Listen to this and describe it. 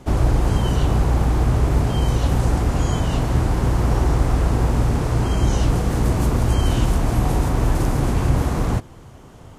SonyECMDS70PWS squirel hawk
bird, digital, electet, field-recording, hawk, microphone, squirrel, test